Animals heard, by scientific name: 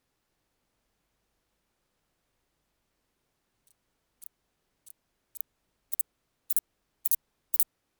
Thyreonotus corsicus